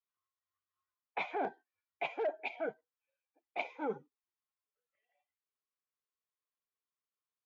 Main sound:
cough